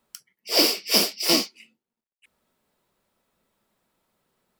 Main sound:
sniff